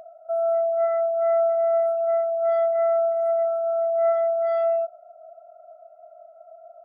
Crystal Glass Rim
The sound of a finger being run around the edge of a crystal glass. Heavily processed, but genuine. Recorded on my Walkman Mp3 Player/Recorder
glass, rim, rub, ring, crystal, tone, finger